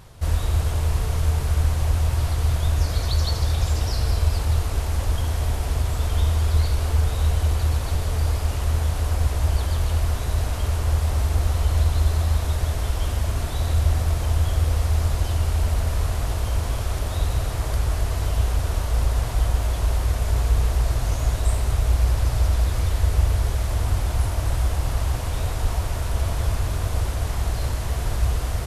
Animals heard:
American Goldfinch